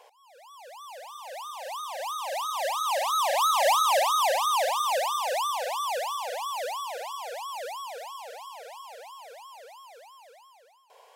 Siren Doppler
A synthesized siren sound approaches and departs with doppler (pitch shifting) effect. No atmos. No L/R panning.